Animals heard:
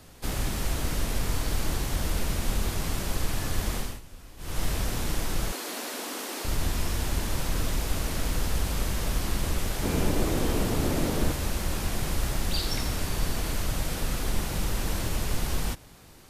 Acadian Flycatcher